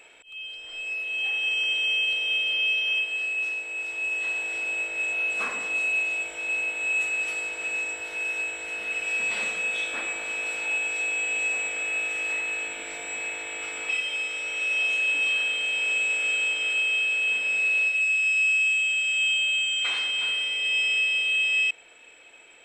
19.07.2010: about 20.00. In the Arsenal Gallery during the International Choreographic Performance Festival Serendypia. The awful sound from Gilad Ben Ari's performance. When he stood sounding when he was in the vertical position the sound were disappearing.
performance-festival, performance, squel, high-frequency, poland, field-recording, poznan